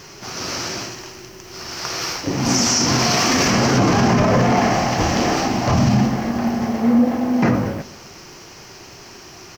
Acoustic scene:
elevator